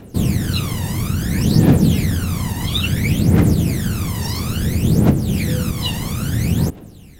Arizona Air
Recorded south of Tucson birds sound of the desert. Recorded on a Zoom H2
spring, nature, desert, field-recording, birds